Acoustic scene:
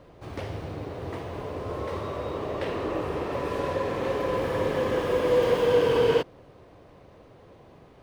subway station